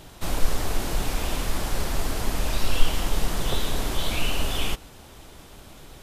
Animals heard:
Red-eyed Vireo, Scarlet Tanager